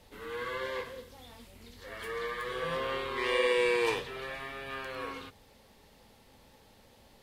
Cow Moos Taiwan Farm 171206
This is recorded inside a milking barn in Hualian, Taiwan, using a ZOOM H2N. The milking hours were not up, so the cows were very excited seeing us entering.
cows-excited, Farm, milking-barn, Taiwan, ZOOM-H2N